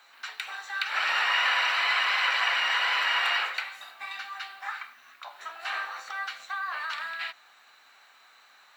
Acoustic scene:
cafe